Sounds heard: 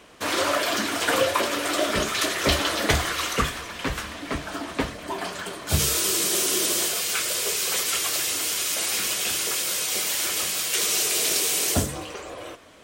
footsteps, running water, toilet flushing